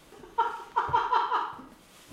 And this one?
bolivar laugh01
somebody laughing in a beach house at bolivar peninsula
female, funny, giggle, happiness, happy, human, humor, jolly, joy, laugh, laughter, voice, woman